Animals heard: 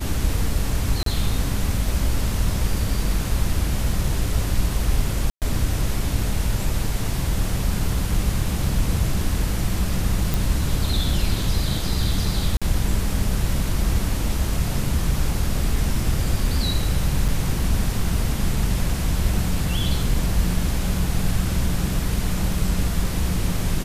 Black-throated Green Warbler, Blue-headed Vireo, Ovenbird